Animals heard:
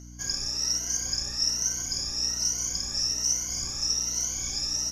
Dusky-capped Greenlet, Fasciated Antshrike, Plain-winged Antshrike, unidentified bird